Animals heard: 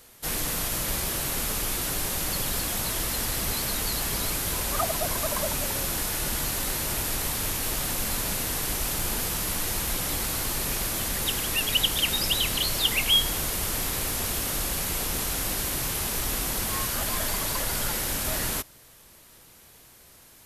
House Finch, Wild Turkey